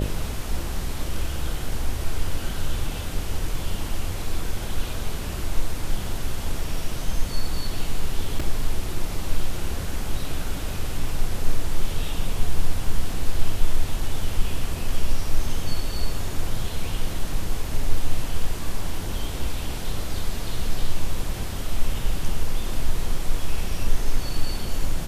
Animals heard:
Black-throated Green Warbler, Ovenbird